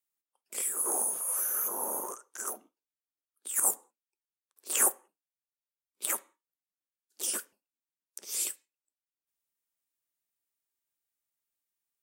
slurping (for animation/game)
These are just a few slurping sounds. I created them with the game in mind, so they are specific.
Pre-cleaned in Audacity and ready for editing.
game, eating, chew, slurp, eat, slurping